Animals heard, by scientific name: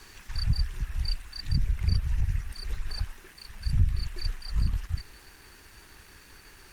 Gryllus campestris